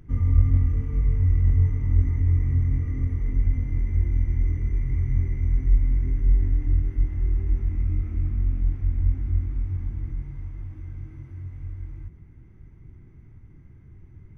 Atmospheric sound for any horror movie or soundtrack.